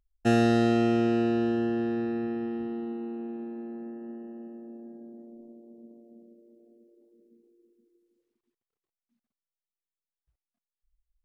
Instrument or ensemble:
harpsichord